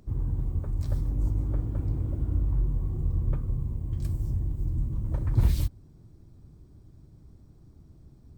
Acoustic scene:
car